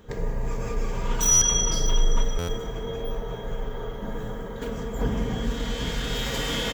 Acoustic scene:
elevator